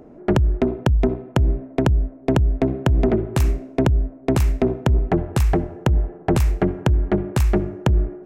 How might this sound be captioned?
Deep house loop
This sound was created using the "SURGE" synthesizer.
BPM 120
KEY E minor
EDM, Tropical, Town, Ghost, Tribal, Surge, Minimal, POP, Future